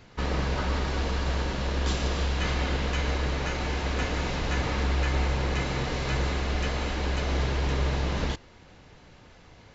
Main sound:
fan